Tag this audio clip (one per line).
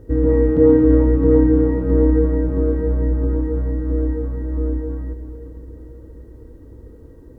synthesizer
Ambient
Sound-Design
Cinematic
Filtered
Atmosphere
Synth